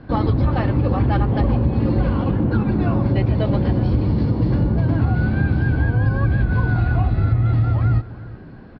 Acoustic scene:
car